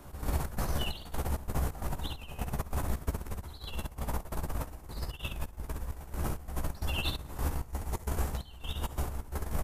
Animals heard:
Red-eyed Vireo